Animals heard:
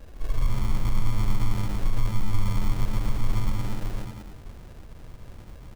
Blackburnian Warbler, Brown Creeper